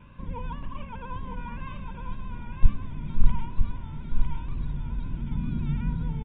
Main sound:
mosquito